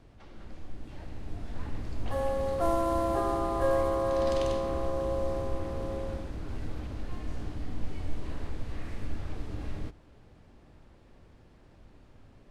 Subway Signal at Platform
Ambience at a subway platform, footsteps, people in the distance, no trains. The recording starts with an announcement signal but there is no following announcement. Recorded at a Vienna subway line, XY Recording to Tascam DAT, 1998.